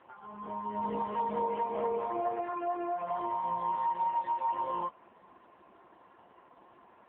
This loop has been created using program garageband 3 and the plug inof the Universal Sound Bank Sonic Box Boom using a Syntesizer from the list of instruments
atmospheric, synt